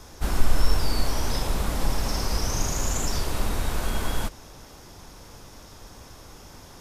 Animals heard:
Black-capped Chickadee, Black-throated Green Warbler, Hairy Woodpecker, Northern Parula